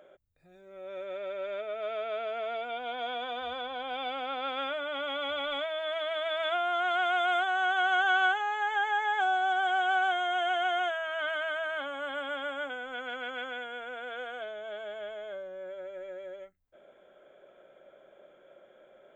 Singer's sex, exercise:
male, scales